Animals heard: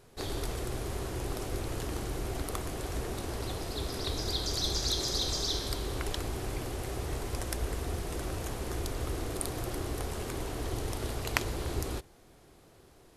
Ovenbird